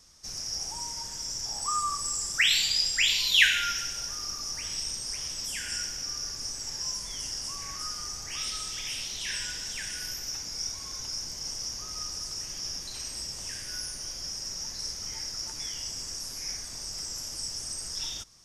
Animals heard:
Ash-throated Gnateater, Gray Antbird, Screaming Piha, Thrush-like Wren